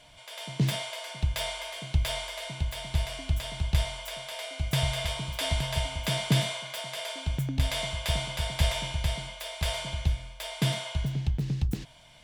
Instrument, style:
drum kit, jazz